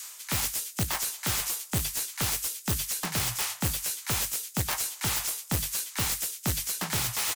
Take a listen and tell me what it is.
A high quality, classic 128 bpm (or tempo) beat for club dance/house/EDM/trance/techno songs. Made in LMMS.